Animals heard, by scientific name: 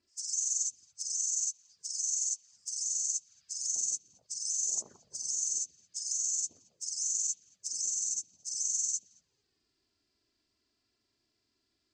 Eugaster guyoni